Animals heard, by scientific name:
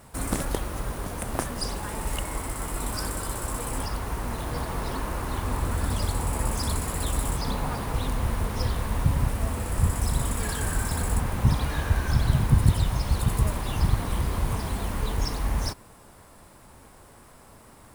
Chorthippus biguttulus